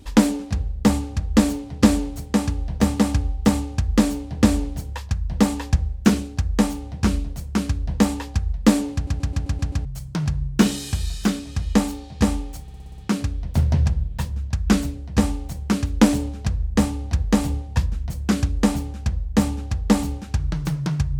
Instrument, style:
drum kit, jazz